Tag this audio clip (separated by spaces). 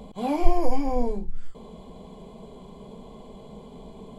final surprise